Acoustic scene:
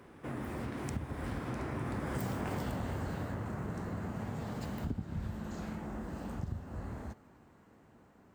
residential area